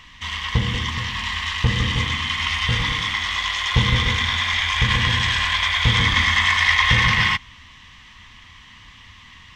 The year is 2122. You are hiding behind the winter jackets in a wardrobe while a hostile robocop is sniffing just on outside. You were paniced, but luckily the enemy passed.